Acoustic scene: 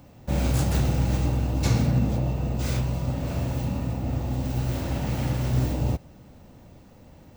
elevator